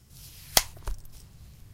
17 taśma pisk
records, oneshot, punch, zoom,